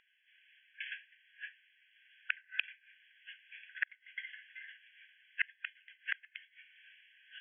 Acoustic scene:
kitchen